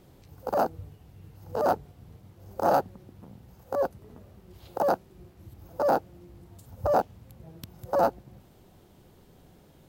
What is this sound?
Rabbit Squeaking 1
One of my pet rabbits who has a bit trouble breathing sometimes and sounds like a squaky toy or guinea pig :)